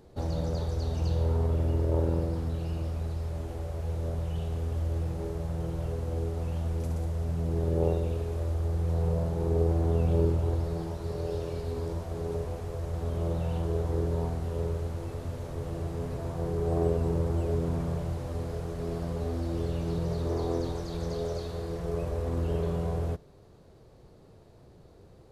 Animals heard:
Common Yellowthroat, Ovenbird, Red-eyed Vireo